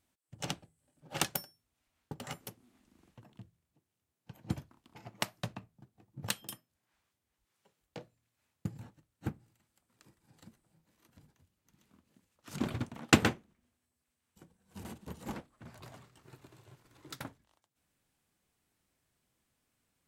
Recoreded with Zoom H6 XY Mic. Edited in Pro Tools.
Opening a toolbox with a crowbar.